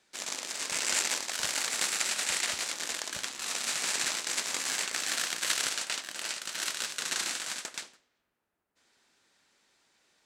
56 shot candle barrage 1, 5th november 2012
This is a recording of a 56 shot candle barrage garden firework being set off on bonfire night (november 5th) 2012.
The firework contained shells which crackle, bang, and whistle.
Recording date: 2012/11/05
Recording location: my back garden, crosby, liverpool, merseyside, UK.
Recording equipment: 2X Shore SM58 dynamic cardioid microphones arranged in a spaced pair, into a Behringer XENYX QX mixer, into the olympus DM5 digital recorder.